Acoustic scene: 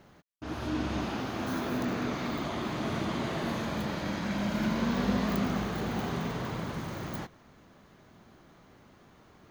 street